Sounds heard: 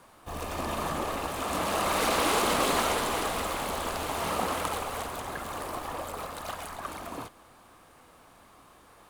ocean, water